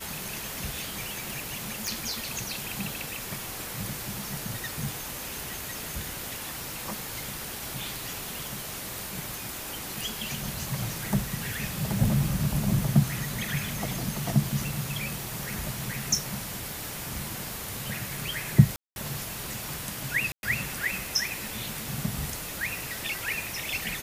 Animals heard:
Mariqua Sunbird